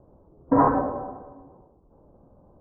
Metal scrape 1
Recording of metal scraping against a cement surface.
metal, steel, scrape